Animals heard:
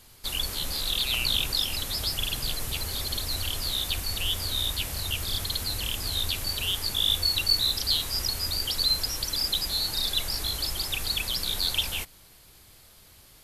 Eurasian Skylark